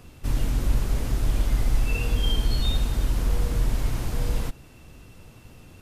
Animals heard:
Hermit Thrush, Mourning Dove